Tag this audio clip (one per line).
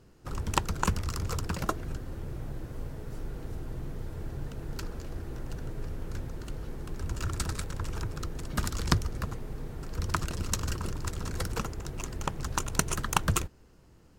keyboard
keys
lo-fi
macbook